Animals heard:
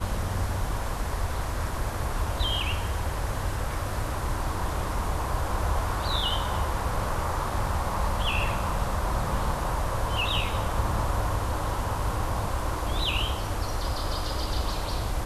Northern Waterthrush, Yellow-throated Vireo